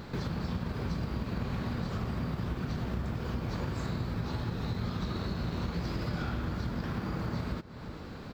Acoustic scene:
residential area